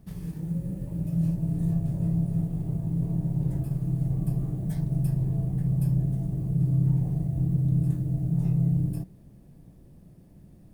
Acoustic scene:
elevator